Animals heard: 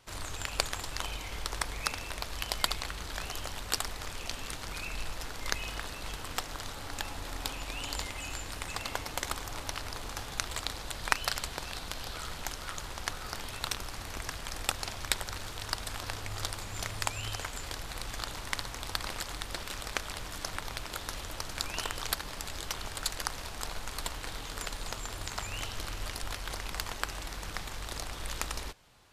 American Crow, American Robin, Blackburnian Warbler, Great Crested Flycatcher, Ovenbird